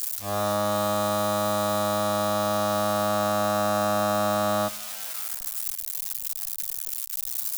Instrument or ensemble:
accordion